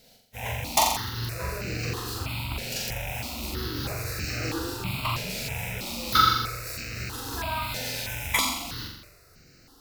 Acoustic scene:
restaurant